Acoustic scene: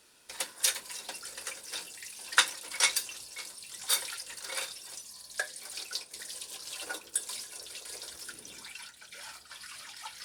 kitchen